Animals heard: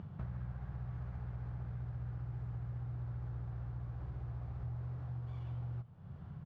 Gray Catbird, Yellow-bellied Sapsucker